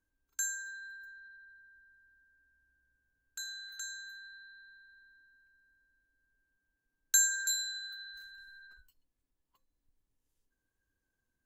ringing a bell
clink, tinkle, cink, n, ring, bell, jingle